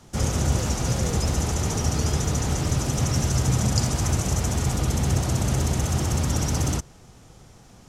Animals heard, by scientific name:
Tettigettalna argentata